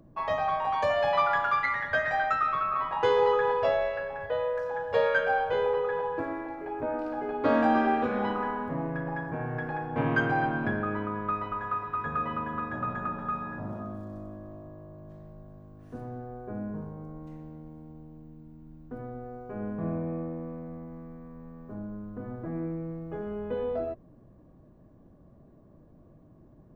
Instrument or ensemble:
solo piano